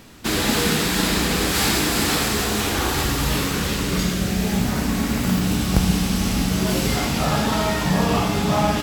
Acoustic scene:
restaurant